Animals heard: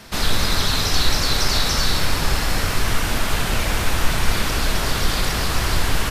Ovenbird, Pine Warbler